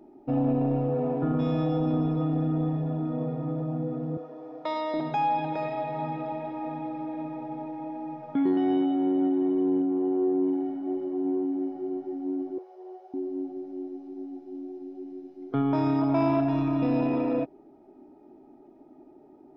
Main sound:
guitar